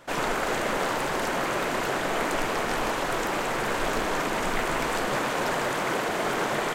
The sound of a small river in east Iceland. Recorded on a Zoom-H6 microphone